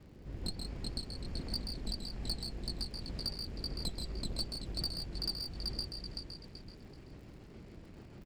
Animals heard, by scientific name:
Loxoblemmus arietulus